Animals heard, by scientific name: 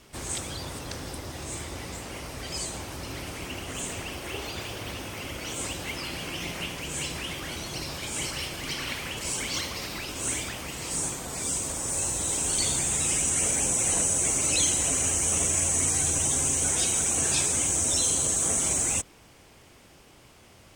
Aleeta curvicosta